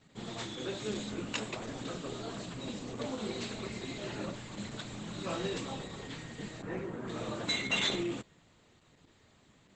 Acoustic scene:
crowded indoor